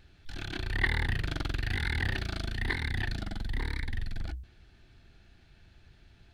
growl.oeoeoe.09
wood, friction, instrument, idiophone, daxophone